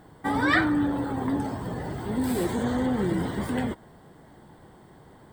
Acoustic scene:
residential area